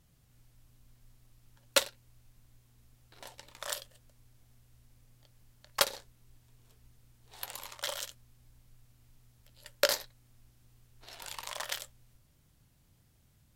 coins in a bottle.6
flipping a plastic bottle with coins up and down